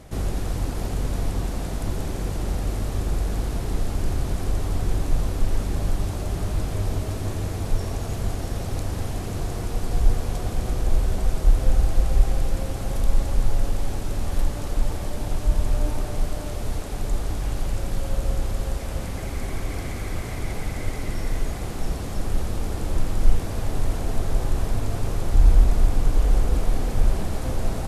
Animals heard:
Red-bellied Woodpecker, unidentified bird